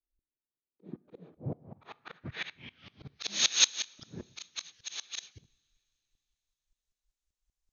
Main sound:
sniff